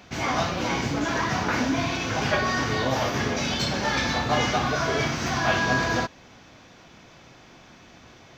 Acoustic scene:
crowded indoor